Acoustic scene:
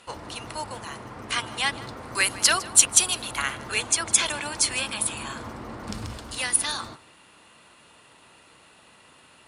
car